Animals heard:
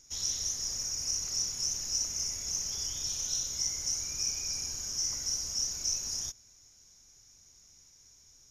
Dusky-capped Flycatcher, Dusky-capped Greenlet, Hauxwell's Thrush